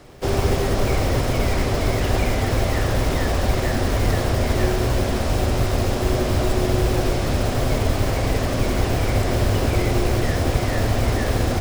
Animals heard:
Northern Cardinal